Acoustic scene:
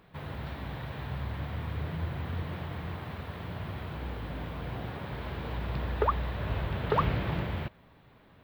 residential area